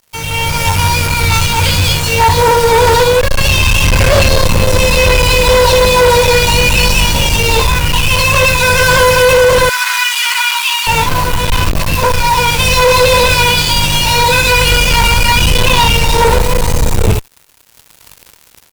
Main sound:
mosquito